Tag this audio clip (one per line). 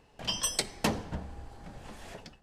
field-recording
metallic
percussion
machine